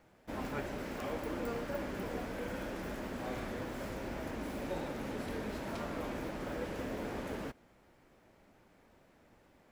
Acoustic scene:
subway station